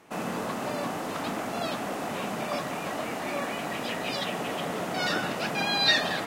Longish nocturnal take of seagull screeching calls, recorded at Andenes, Norway. Primo EM172 capsules inside widscreens, FEL Microphone Amplifier BMA2, PCM-M10 recorder